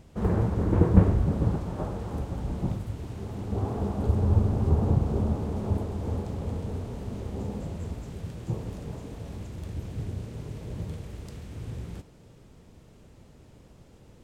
Quick recording of some thunder during light rain. Urban setting with birds quietly chirping in the background. Some heavier water drops can be heard closer to the microphone.
Recorded with a Blue Yeti Pro (stereo mode) with a sock for wind protection through the Scarlett 2i4 interface.